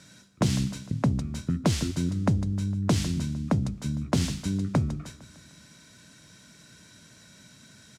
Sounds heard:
bass guitar, guitar, plucked string instrument, musical instrument, music